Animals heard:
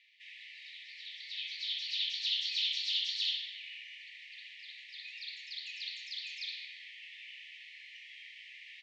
American Robin, Black-capped Chickadee, Ovenbird, Red-eyed Vireo